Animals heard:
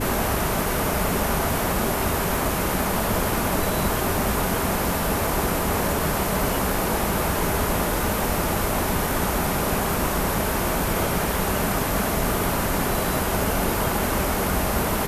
White-crowned Sparrow, unidentified bird